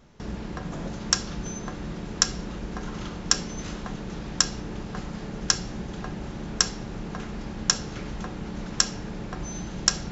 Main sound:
valve